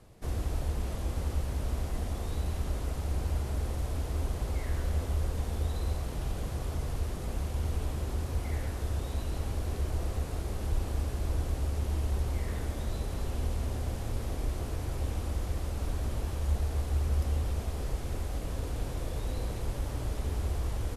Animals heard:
Eastern Wood-Pewee, Veery